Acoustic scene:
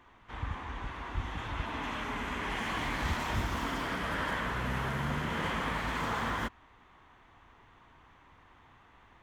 street